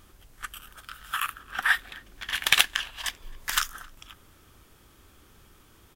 a box of matches
burning, flames, matches